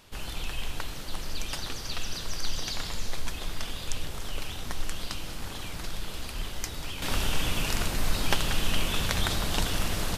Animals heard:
Chestnut-sided Warbler, Ovenbird, Red-eyed Vireo